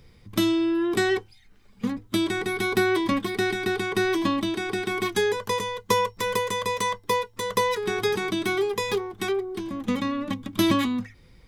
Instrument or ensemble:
acoustic guitar